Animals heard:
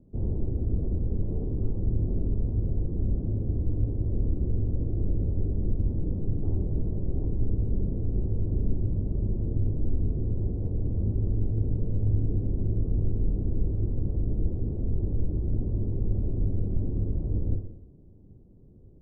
Common Raven, Hermit Thrush, Orange-crowned Warbler